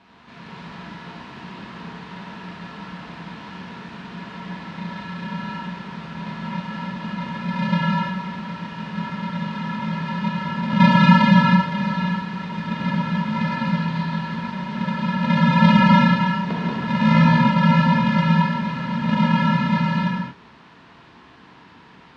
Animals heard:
Hawaii Amakihi